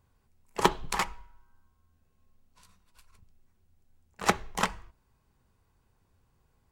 New plastic stamp, various stamping (slow, fast). Recorded mono with a directional microphone. Not processed.